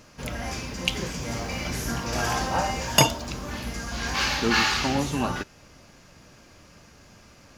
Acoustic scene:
restaurant